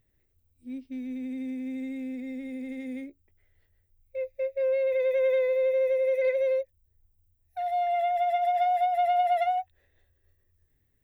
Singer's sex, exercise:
female, long tones